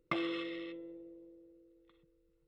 44kElectricKalimba - N1harmonic
Tones from a small electric kalimba (thumb-piano) played with healthy distortion through a miniature amplifier.